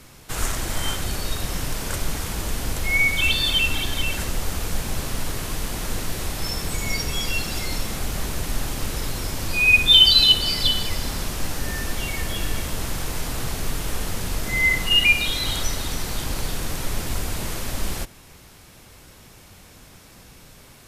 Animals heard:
Hermit Thrush, Ovenbird